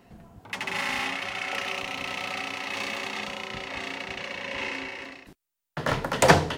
HAMOUDA Sirine 2014 2015 creakingDoor
Second track (7 seconds)
I recorded a door and i changed the speed rate (-22.641).
I increased the volume (+40%)
Typologie (Cf. Pierre Schaeffer) : V (Continu varié)
Morphologie (Cf. Pierre Schaeffer) :
1- Masse:
- Son "cannelé"
2- Timbre harmonique: terne
3- Grain: rugueux
4- Allure: plusieurs vibrato
5- Dynamique : l’attaque du son est violent
6- Profil mélodique: glissante, avec une séparation vers la fin
7- Profil de masse
Site : 1 strat de son qui descend dans le grave.
Calibre :
door, squeak, creak, hinge